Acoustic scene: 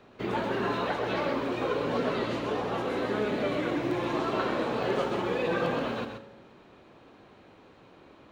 crowded indoor